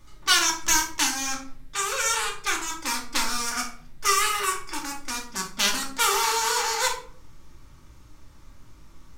Master Kazoo player Cartoon Kevin improvising in front of a cheap Radio Shack clipon condenser.